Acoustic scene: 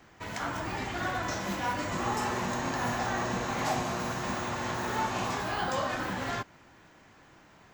crowded indoor